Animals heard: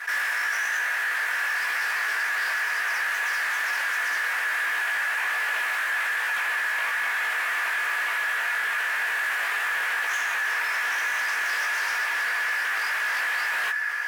Eastern Wood pewee, Mourning Warbler, Ovenbird, Purple Finch